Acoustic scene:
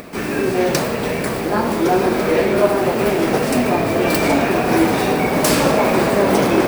subway station